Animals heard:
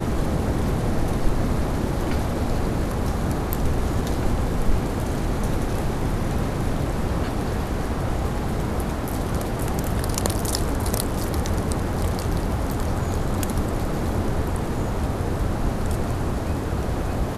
Brown Creeper